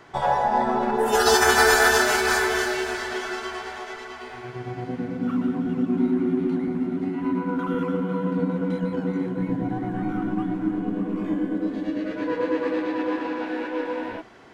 Soundscape Destiny
Made with Roland Jupiter 80.
synth, atmospheric, soundscape